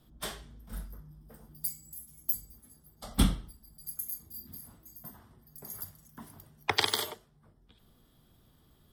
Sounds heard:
door open close, footsteps, keychain